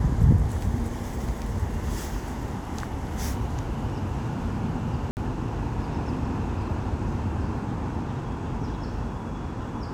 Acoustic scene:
residential area